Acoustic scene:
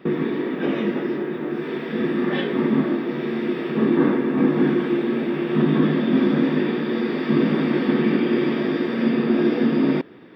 subway